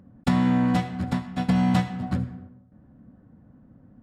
Rhythmguitar Bmaj P103
Pure rhythmguitar acid-loop at 120 BPM
120-bpm, loop, guitar, rhythmguitar, acid, rhythm